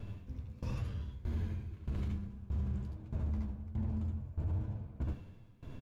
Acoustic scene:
car